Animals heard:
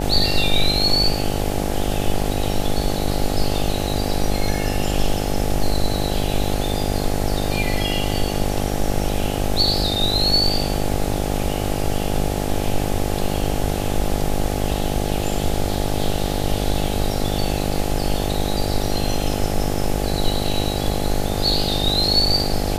Eastern Wood pewee, Ovenbird, Red-eyed Vireo, Winter Wren, Wood Thrush